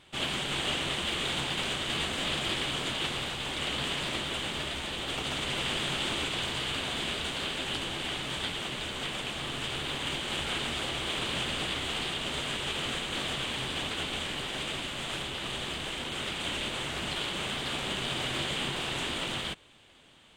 rain on conservatory3
recorded in my conservatory which has a plastic roof which tends to amplify the sound of the rain.
Recorded on an itouch with a blue mikey stereo mic using FiRe app.
conservatory, rain, moderate